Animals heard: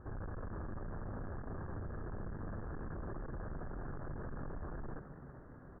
Red-eyed Vireo